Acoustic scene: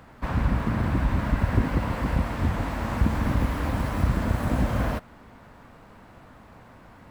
street